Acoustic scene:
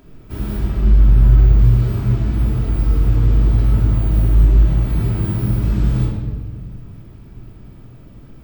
bus